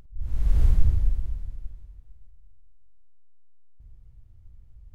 Woosh Low 04
White noise soundeffect from my Wooshes Pack. Useful for motion graphic animations.